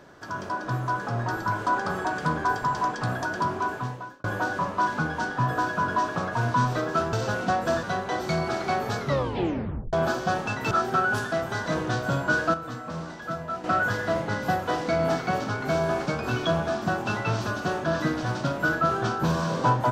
the sound of a piano toy from the Mechanical Museum at Fisherman's Wharf, San Francisco. recorded by a SONY Linear PCM recorded placed at the side of that wooden jukebox-like structure.